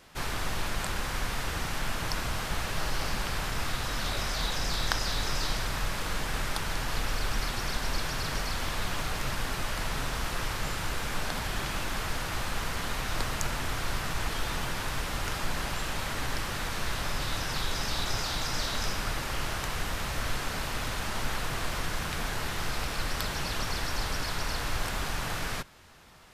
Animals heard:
Ovenbird